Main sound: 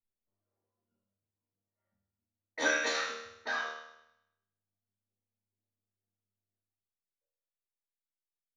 cough